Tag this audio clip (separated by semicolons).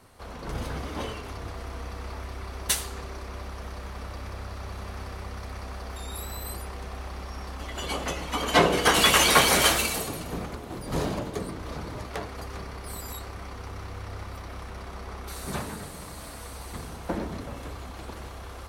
city; crash; drive; glass; truck; vehicle